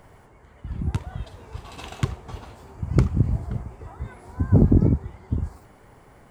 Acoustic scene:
park